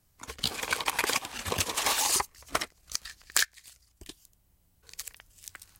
tablet pop-water fizz open-bottle-water bottle open drop bubble fizz bottle-close pill dissolve
Request, drop a pill into fizz water and recorde the disslove.
I recorded the whole process: open the pill, open the bottle, drop the pill several times, fill the glas with pop-water, drop the pill and waiting for dissolve.
pill, tablet, water-bottle, opening, drop, pop-water, fizz, bottle, close, fizz-bottle, open-bottle, open, bubble, dissolve